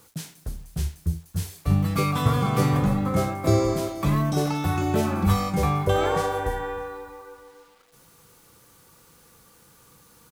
6 bar intro, G major, country feel, slide guitar, drum, upright bass, recorded using garage band on iPad air, using virtual instruments, slide guitar played live.